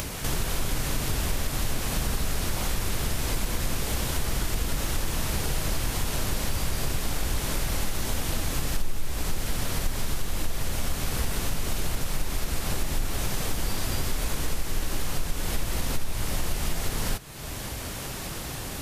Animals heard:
Black-throated Green Warbler